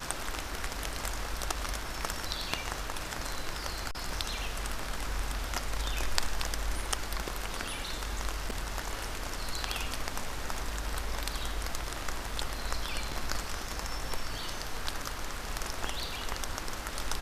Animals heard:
Black-throated Blue Warbler, Black-throated Green Warbler, Red-eyed Vireo